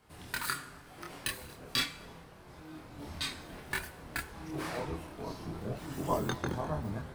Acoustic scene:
restaurant